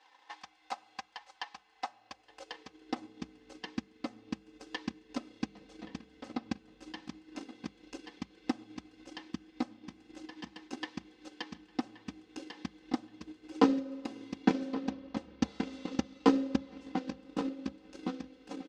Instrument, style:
drum kit, afrocuban